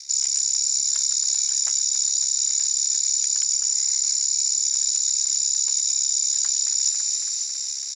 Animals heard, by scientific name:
Boana albopunctata